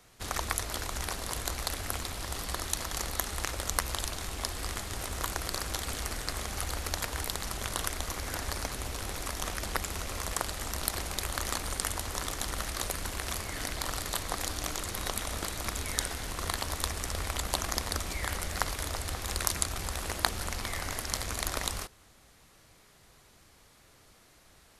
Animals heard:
Veery